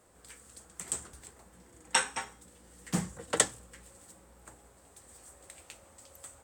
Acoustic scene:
kitchen